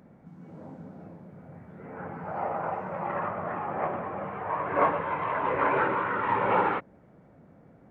F18 Banking Overhead
F18 jet fighter banking overhead. Heard it coming and ran outside waving microphones in the air scaring neighbours :) Recording chain: Rode NT4 (stereo mic) - Sound Devices Mix Pre (mic preamplifier) - Edirol R-09 (field recorder).
aeroplane, aircraft, airplane, f18, jet-engine, jet-fighter, plane, woosh